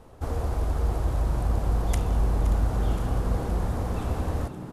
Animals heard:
Yellow-bellied Sapsucker